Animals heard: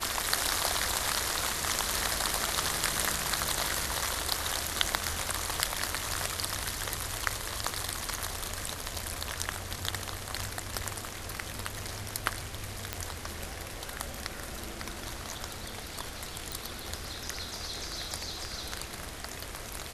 Ovenbird